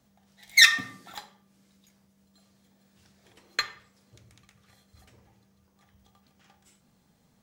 domestic foley changing light bulbs at home
a person is replacing a dead light bulbs in a chandelier
squeaks and screw-in sounds
bulb, chandelier, domestic, fix, light-bulb, repair, replacing, screw, squeak